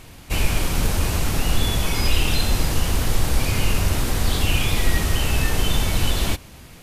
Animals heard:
American Robin, Blue-headed Vireo, Hermit Thrush